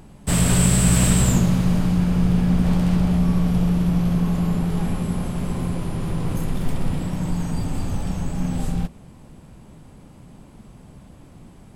130916 General Paz y Panamericana
field-recording of a bus ride in Buenos Aires, Argentina.